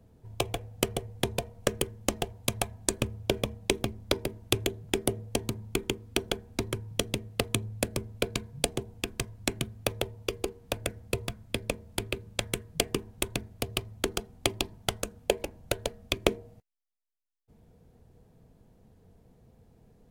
Pounding Tire fast
Hands hitting top of tire--like a horse running
pounding, bicycle, horse-running, fingers, whirr, wheel, spinning-wheel, spinning, hand, rhythm, bike